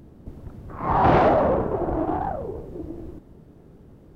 A mouth sound recorded on portable cassette deck with Fast Forward activated.